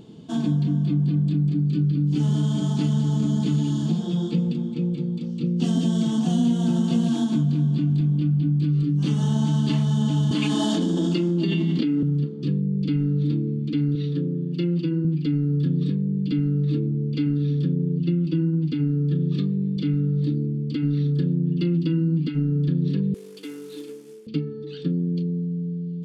Vcoals used MXL 6036 => ART Studio v3 => computer
Guitar used Sennheiser => FP31 mixer => Tascam DR05.
Edited with Reaper (DAW)
I'm the vocalist and guitar player.
vocals, song, guitar